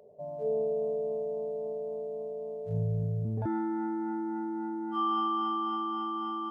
Yamaha PSS-370 - Sounds Row 4 - 11
Recordings of a Yamaha PSS-370 keyboard with built-in FM-synthesizer
Yamaha, Keyboard, PSS-370, FM-synthesizer